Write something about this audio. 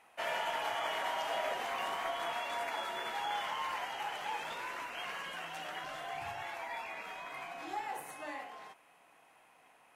crowd roar
Us at the Concorde 2
field-recording, applause, roar, group, cheer, shout, applaud, audience, crowd